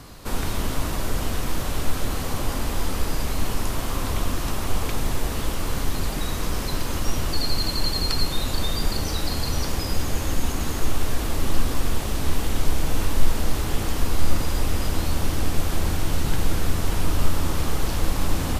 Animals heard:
Black-throated Green Warbler, Winter Wren